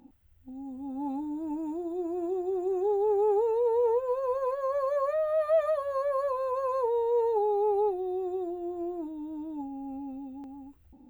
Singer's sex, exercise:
female, scales